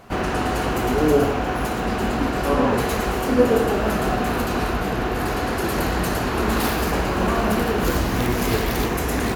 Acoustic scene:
subway station